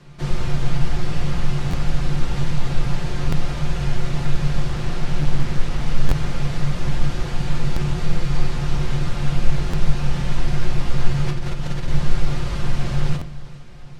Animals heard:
Black-throated Green Warbler